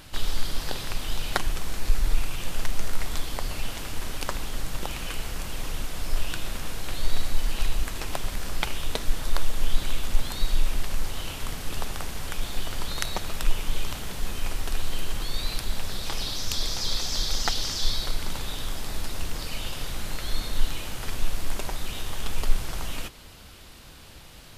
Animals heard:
Hermit Thrush, Ovenbird, Red-eyed Vireo